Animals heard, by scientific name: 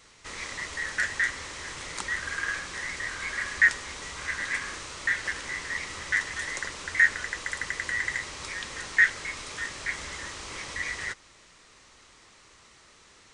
Boana bischoffi